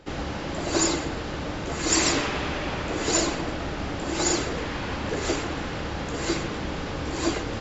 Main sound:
slide rail